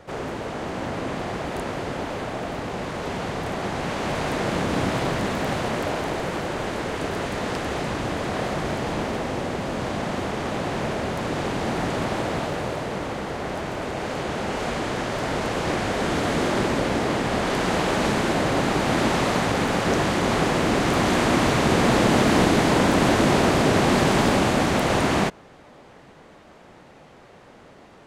20091129.wind.pines
Strong wind (a gale, actually) passing through the leaves of a pine tree, and occasional raindrops. The tough leaves of this montane Pine species (Pinus pinaster) make a nearly solid noise, quite wild... Different of the soft murmur I most often record at warm sites by the sea (umbrella pines). This was registered near Puerto (Pass) del Boyar (Grazalema, S Spain) using a pair of Shure WL183 - with DIY windscreens - a Fel preamp and an Edirol R09 recorder
storm, tree, spain, pine, forest, wind, nature, field-recording